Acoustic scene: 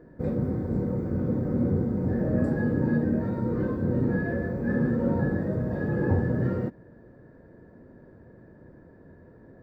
subway